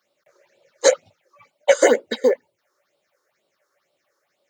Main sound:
cough